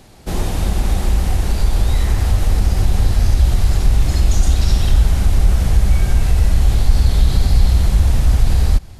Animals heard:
Common Yellowthroat, Eastern Wood-Pewee, House Wren, Wood Thrush